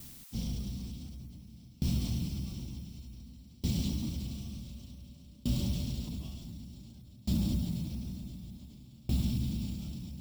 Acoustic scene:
subway